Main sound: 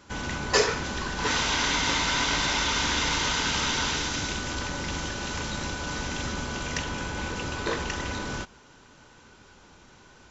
pump